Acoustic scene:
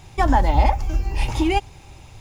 car